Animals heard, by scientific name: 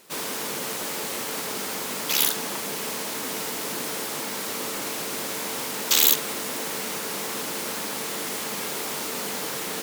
Chorthippus brunneus